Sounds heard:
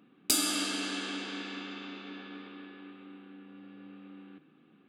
crash cymbal, cymbal, percussion, musical instrument, music